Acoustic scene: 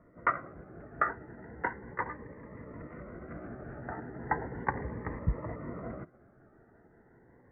kitchen